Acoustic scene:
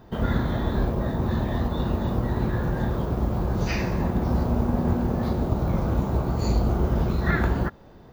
residential area